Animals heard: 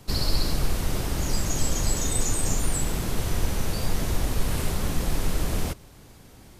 Black-throated Green Warbler, Blackburnian Warbler, Hermit Thrush, Pine Warbler